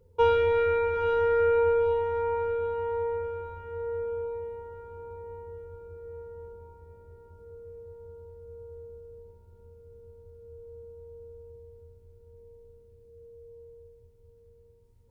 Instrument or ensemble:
grand piano